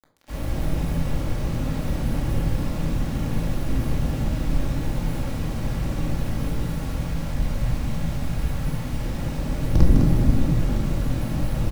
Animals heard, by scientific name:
Tettigonia viridissima